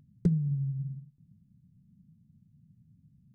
drum hits processed to sound like an 808